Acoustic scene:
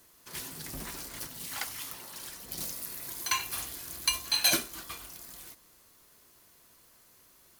kitchen